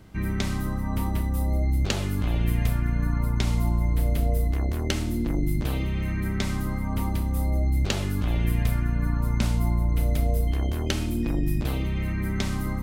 Psychic-Cm
A little 80s synth-pop loop I made, in the vein of seedy, neon, cyberpunk fiction.